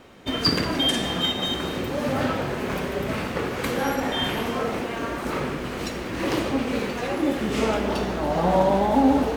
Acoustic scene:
subway station